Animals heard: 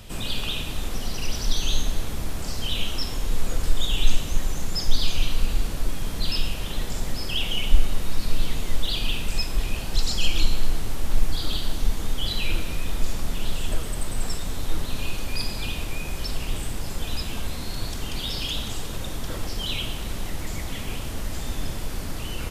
American Robin, Black-and-white Warbler, Black-throated Blue Warbler, Blue Jay, Hairy Woodpecker, Red-eyed Vireo, Tufted Titmouse